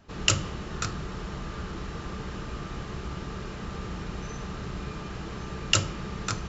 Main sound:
valve